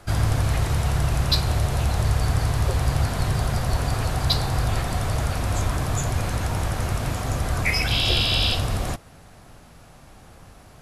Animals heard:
Red-winged Blackbird